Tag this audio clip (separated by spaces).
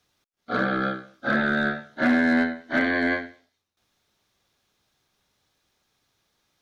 footsteps steps walks